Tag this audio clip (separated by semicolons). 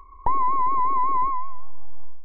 basic-waveform; multisample; pulse; reaktor